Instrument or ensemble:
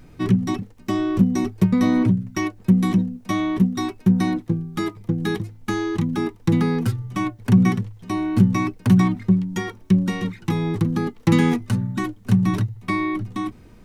acoustic guitar